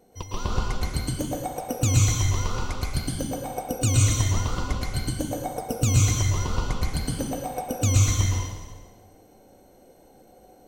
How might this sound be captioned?
Made on a Waldorf Q rack